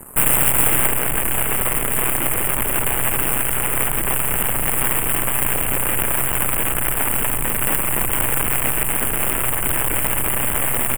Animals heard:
Hermit Thrush, Ovenbird, Red-eyed Vireo